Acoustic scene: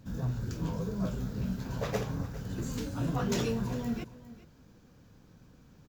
crowded indoor